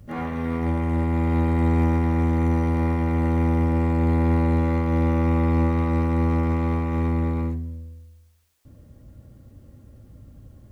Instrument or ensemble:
cello